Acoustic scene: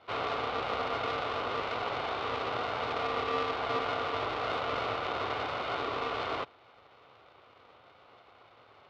subway